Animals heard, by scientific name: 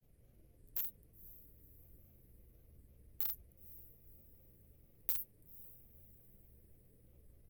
Isophya rhodopensis